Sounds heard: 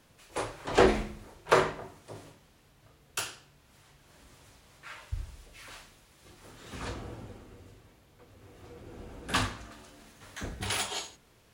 door open close, keychain, light switch, wardrobe drawer open close